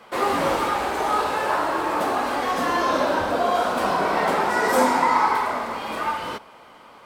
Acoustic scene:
crowded indoor